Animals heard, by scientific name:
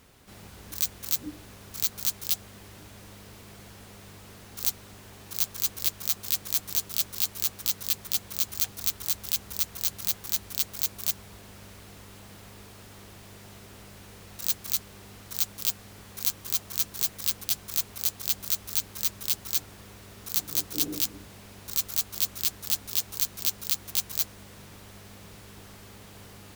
Tessellana lagrecai